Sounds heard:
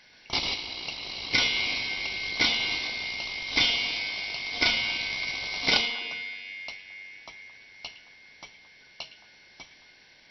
clock, mechanisms